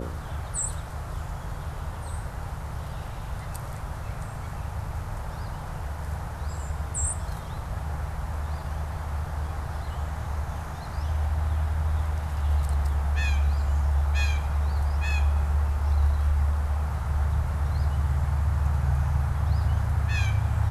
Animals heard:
Blue Jay, White-throated Sparrow